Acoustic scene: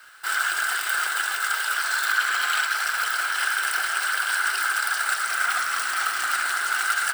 park